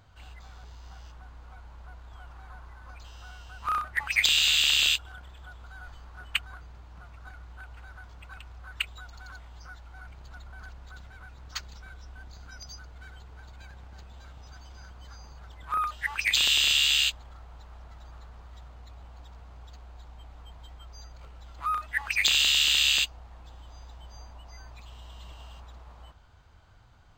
Red Wing Blackbird call
Red Wing Blackbird on Pennsylvania Farm - sat on top of Game Camera so the sound was clear - can also hear Geese Flying over and short Chirps of Blackbird
bird, Blackbird, Red-wing-blackbird